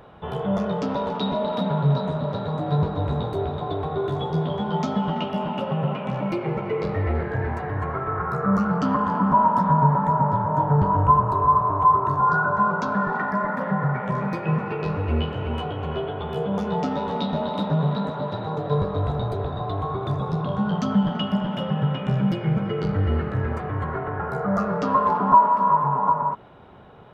ARP A - var 5
ARPS A - I took a self created Juno (I own an Alpha-Juno 2) sound, made a little arpeggio-like sound for it, and mangled the sound through some severe effects (Camel Space, Camel Phat, Metallurgy, some effects from Quantum FX) resulting in 8 different flavours (1 till 8), all with quite some feedback in them. 8 bar loop at 4/4 120 BPM. Enjoy!
sequence, melodic, juno, arpeggio, 120bpm